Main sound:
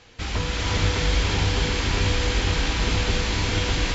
slide rail